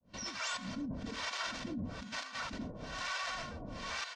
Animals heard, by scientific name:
Antaxius spinibrachius